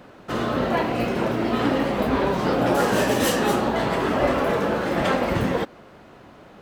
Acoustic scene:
crowded indoor